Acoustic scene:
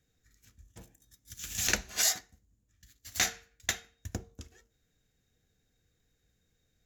kitchen